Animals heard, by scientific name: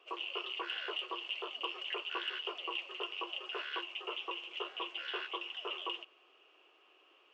Boana faber, Elachistocleis bicolor, Physalaemus cuvieri, Scinax perereca, Sphaenorhynchus surdus